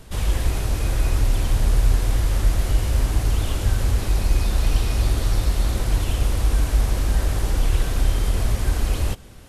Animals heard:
Tufted Titmouse